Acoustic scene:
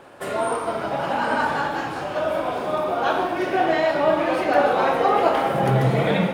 crowded indoor